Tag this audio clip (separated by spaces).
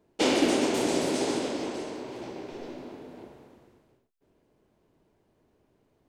hit percussive field-recording drum percussion metal metallic staub industrial